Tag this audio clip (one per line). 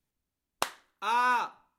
aaa
delta
ieak
sream